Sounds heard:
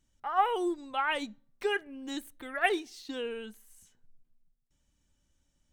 human voice